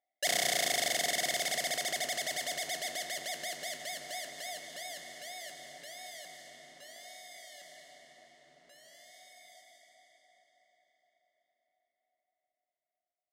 Wheeling Down
rising, sweep, sweeper, riser, effect, fx, sound-effect, sweeping